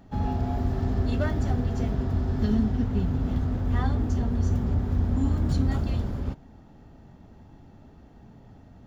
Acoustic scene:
bus